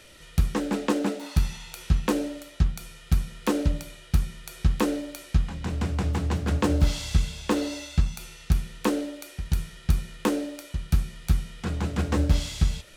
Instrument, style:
drum kit, rock